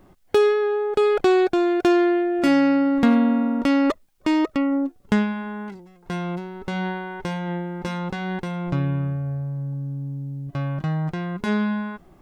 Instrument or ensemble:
acoustic guitar